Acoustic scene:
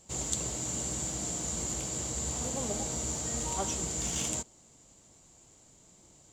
cafe